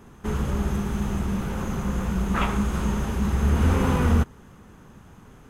110816- unload steel in langenfeld
16.08.2011: seventeenth day of ethnographic research about truck drivers culture. Langenfeld in Germany. Steel company. Sounds of unloading process.
forklift, bang, steel, creaking, rain, voices, rattle, german, whirr, noise, engine, field-recording